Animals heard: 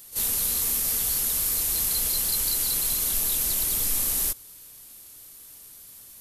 Eurasian Skylark, Hawaii Amakihi